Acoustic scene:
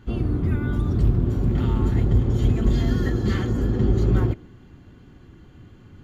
car